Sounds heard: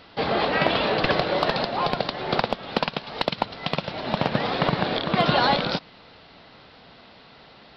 livestock and farm animals and working animals, animal